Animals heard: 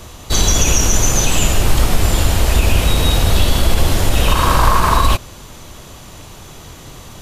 Black-capped Chickadee, Hairy Woodpecker, Red-eyed Vireo, Winter Wren